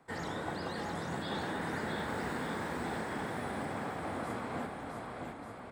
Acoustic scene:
street